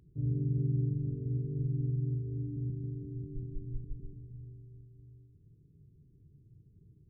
12string-Processed
One chord made with a 12 string guitar. processing: granular stretch, envelope LP filter, compression, reverb.
ambient, granular, guitar